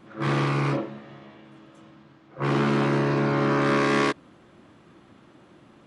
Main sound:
ship or boat